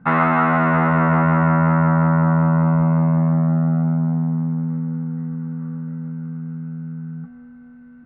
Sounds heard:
guitar, plucked string instrument, musical instrument, music